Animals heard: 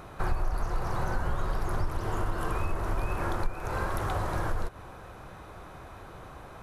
Canada Goose, Tufted Titmouse